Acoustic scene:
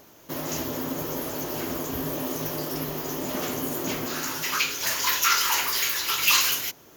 restroom